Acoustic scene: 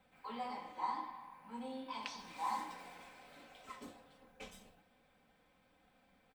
elevator